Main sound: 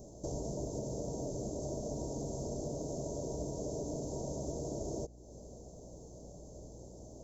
fan